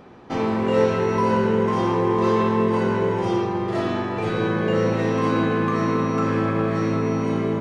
Awesome Emotional Piano 2
journey, movie, awesome, drama, orchestral, cinematic, tear-jerking, piano, film, emotional, dramatic, sad